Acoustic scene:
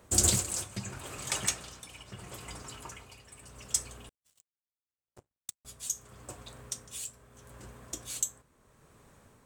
kitchen